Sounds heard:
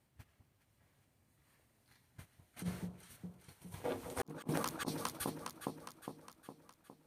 footsteps